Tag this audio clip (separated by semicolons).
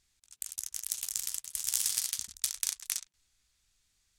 pour; glass